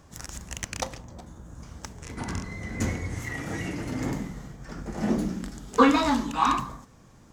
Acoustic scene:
elevator